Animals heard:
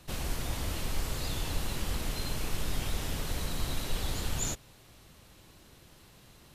Black-capped Chickadee, Red-eyed Vireo, Winter Wren